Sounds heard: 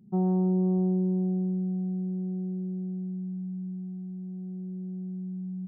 bass guitar, guitar, plucked string instrument, musical instrument, music